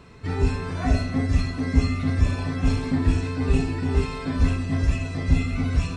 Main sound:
violin